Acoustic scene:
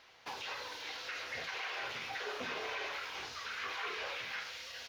restroom